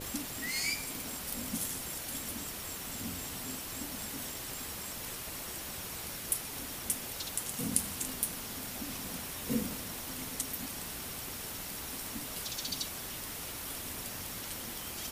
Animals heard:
Beautiful Sunbird